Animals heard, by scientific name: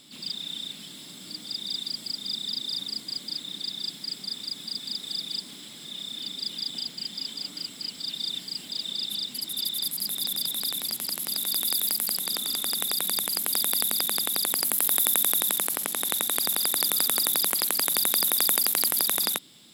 Ducetia japonica